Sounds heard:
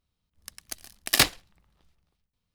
wood